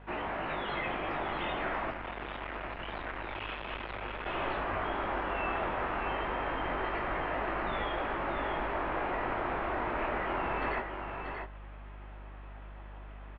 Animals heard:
American Robin, Gray Catbird, Red-winged Blackbird